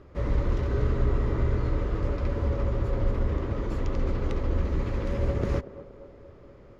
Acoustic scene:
bus